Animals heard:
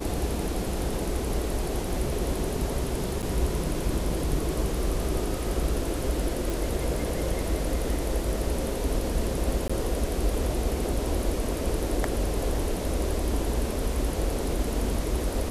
White-breasted Nuthatch